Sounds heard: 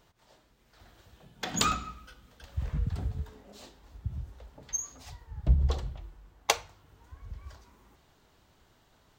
door open close, light switch